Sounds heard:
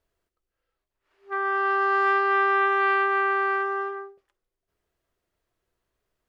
trumpet, brass instrument, musical instrument, music